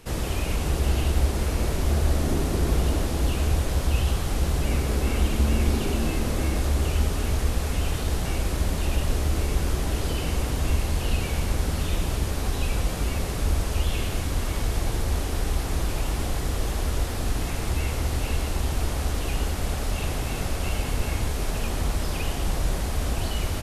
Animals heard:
Red-eyed Vireo, White-breasted Nuthatch